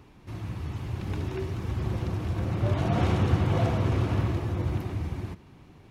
Old window gusty wind
A recording of wind and rain at an old window. The wind is gusty and is whistling through the gaps. Could create a a great creepy background atmosphere.
spooky-atmosphere, old-window, wind, windy, creepy-vibe, winter, gust, whistling-wind, weather, gusts, cold, isolated, gale, bleak, storm